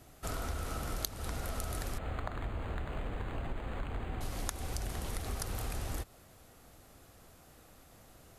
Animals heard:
Canada Goose